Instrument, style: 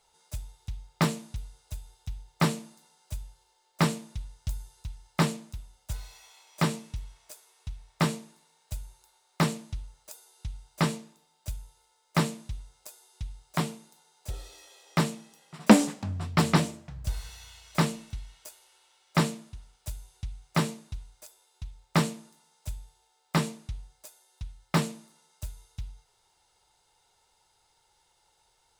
drum kit, rock